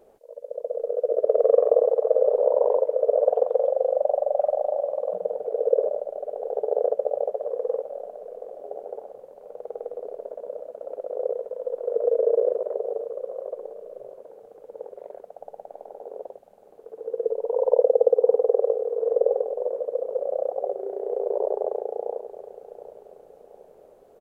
Frogs Croaking 3
A stereo field-recording of several frogs (Rana temporaria) croaking at the beginning of the mating season.Recorded closely at night so there are no birds present. Zoom H2 rear on-board mics.
xy, rana-temporaria, field-recording, croak, croaking, frogs, plop, pond, stereo